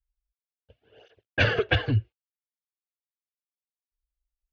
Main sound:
cough